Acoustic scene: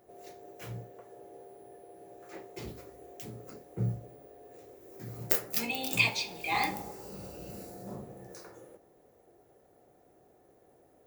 elevator